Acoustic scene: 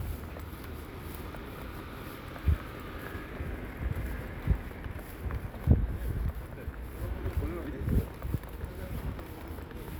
residential area